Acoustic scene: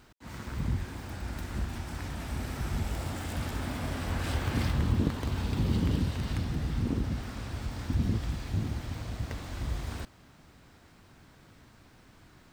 street